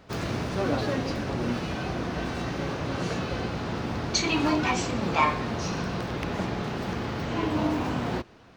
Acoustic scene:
subway